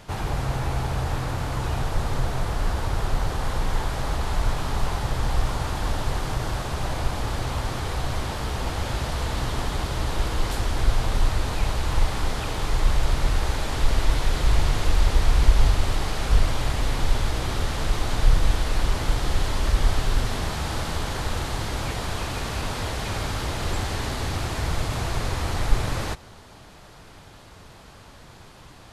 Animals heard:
Baltimore Oriole